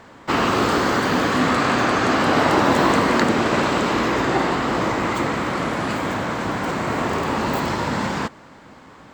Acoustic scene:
street